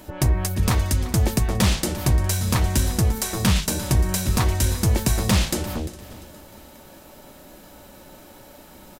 Agent Movie Music (Inspired by James Bond Theme)
A Loop For Agent Movies
Film, Free, Movie, Orchestral